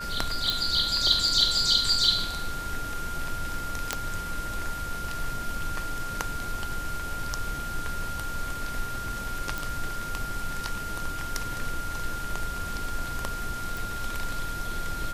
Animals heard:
Ovenbird